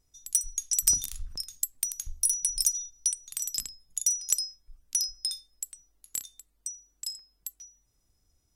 After 12 years it was time to contribute to this wonderful website. Some recordings of my mother's wind chimes.
They are wooden, metal, or glass and i recorded them with a sm7b, focusrite preamp. unedited and unprocessed, though trimmed.
I'll try to record them all.